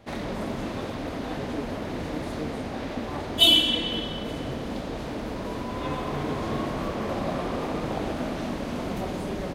railway station 4
Krakow railway station ambience
trains, railway, train